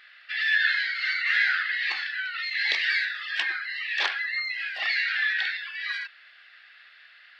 Seagulls circling overhead
I walk towards an area where hundreds of seagulls fly in a giant circle. The seagulls are directly overhead in the middle of the recording.